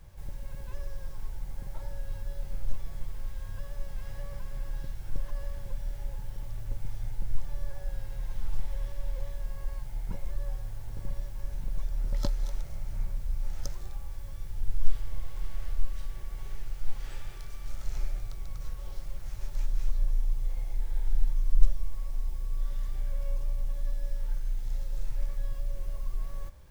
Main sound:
mosquito